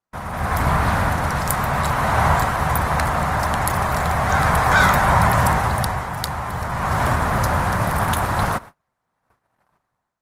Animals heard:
American Crow